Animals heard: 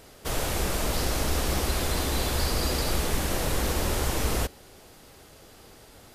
Yellow-rumped Warbler